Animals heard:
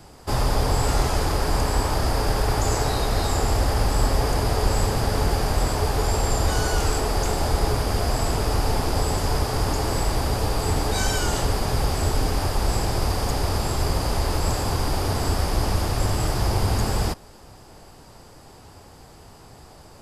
Gray Catbird, unidentified bird